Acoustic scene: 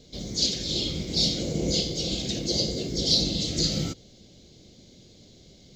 park